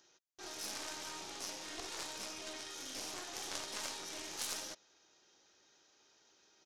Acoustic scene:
restaurant